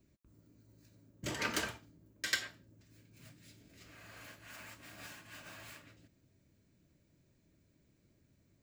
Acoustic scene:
kitchen